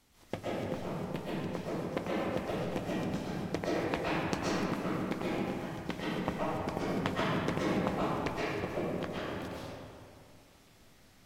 Running on concrete: sneakers. Recorded with a ZOOM H2 in a basement of a house, normalized with Audacity.